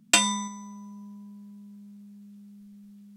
Recording direct to PC back in 1999. Hitting a 6" spackle knife with a wrench or a screwdriver (I forget).